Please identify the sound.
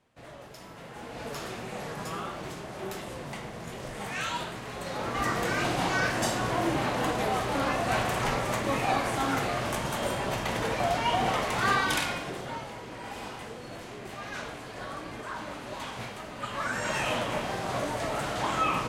Mall Ambience
Recording made April 22, 2017 at the Mayflower Mall in Sydney, Nova Scotia, Canada in the food court while I waited for my partner to get a haircut. :) No specific special sounds to call out here; this is just good general walla for a mall scene.
Recorded on iPhone 6 Plus 128 GB
general-noise, mall, soundscape, ambiance, atmosphere, background, ambience, field-recording, background-sound, walla, ambient